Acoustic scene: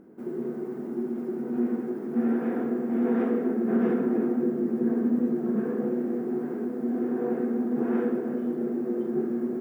subway